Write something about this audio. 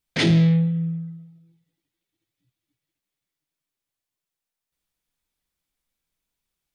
Dist Chr EMj up pm
A (5th) string 7th fret, D (4th) string 6th fret, G (3rd) string, 4th fret. Up strum. Palm muted.
rhythm-guitar, distorted, distortion, distorted-guitar, guitar, rhythm, guitar-chords, chords